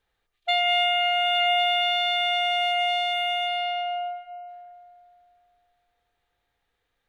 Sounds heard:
wind instrument and woodwind instrument, musical instrument, music